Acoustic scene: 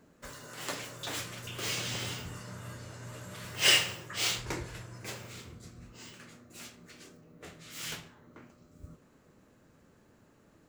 restroom